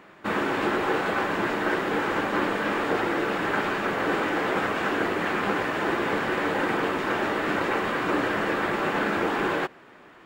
bath filling 2
8 minutes of a bathtub filling with water. Recorded at home for sound effects for a play.
bathtub, water